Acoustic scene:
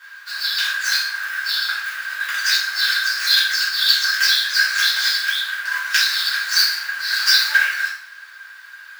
park